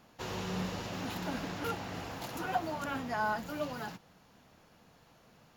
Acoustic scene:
residential area